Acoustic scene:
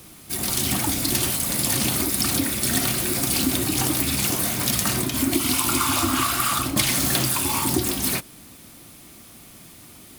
kitchen